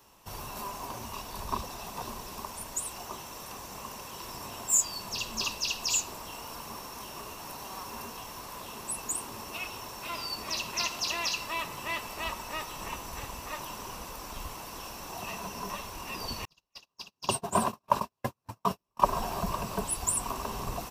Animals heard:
Cinnamon Bracken-Warbler, White-eyed Slaty-Flycatcher